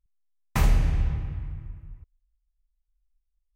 Drum Hit 2
This big drum hit is stereo and perfect for any kind of music or sound effect to highlight an emphatic point of your project.
Hit, Large, Sound, Drum